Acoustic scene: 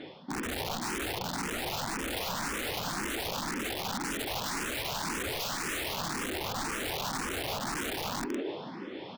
park